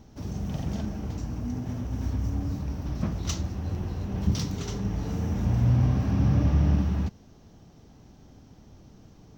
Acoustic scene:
bus